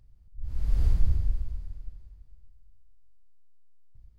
Woosh Low 04
White noise soundeffect from my Wooshes Pack. Useful for motion graphic animations.